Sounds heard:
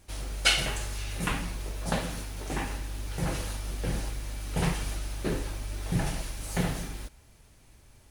footsteps